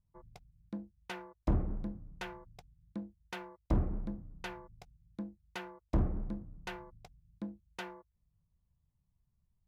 Tribal-Bass
A simple tribal rhythm with bass percussion
Bass, Rhythm, Tribal